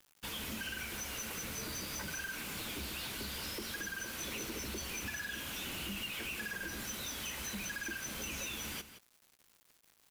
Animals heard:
Red-fronted Tinkerbird